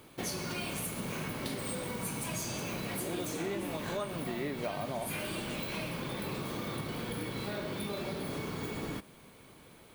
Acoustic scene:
subway station